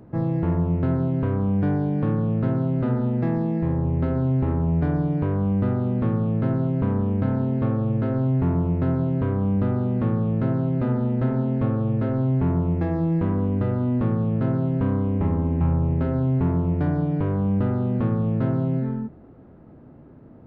Useful for old retro games in castle like area or shops.
Thank you for the effort.